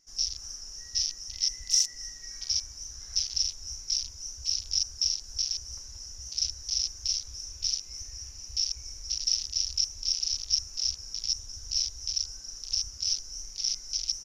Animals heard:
Black-faced Antthrush, Fasciated Antshrike, Hauxwell's Thrush, Mealy Parrot, Pygmy Antwren, Thrush-like Wren